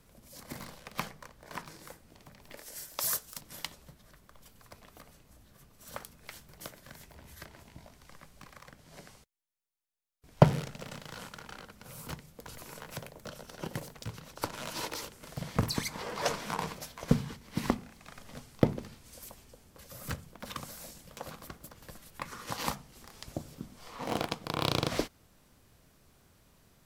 ceramic 18d trekkingboots onoff
Putting trekking boots on/off on ceramic tiles. Recorded with a ZOOM H2 in a bathroom of a house, normalized with Audacity.
steps, footsteps, footstep